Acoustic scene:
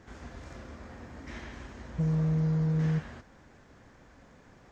elevator